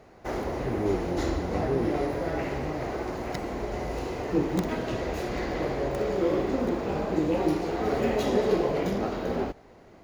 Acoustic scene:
crowded indoor